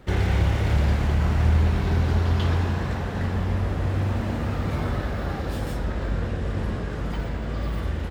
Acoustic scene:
residential area